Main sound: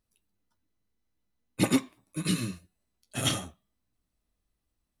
throat clearing